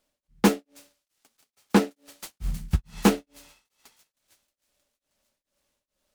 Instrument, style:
drum kit, hiphop